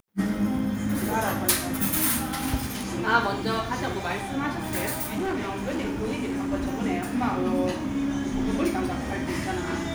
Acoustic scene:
restaurant